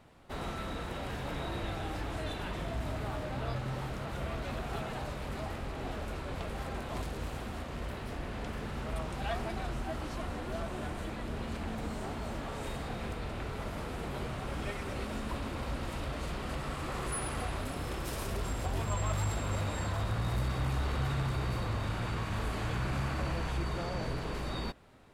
Recorded in the middle of Piccadilly Circus, London. Waves of heavy traffic passing, people passing, chattering in different languages
chatter, Piccadilly, chatting, chat, people, traffic